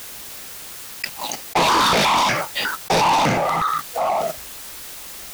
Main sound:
throat clearing